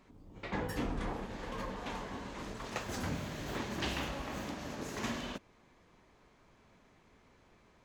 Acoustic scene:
elevator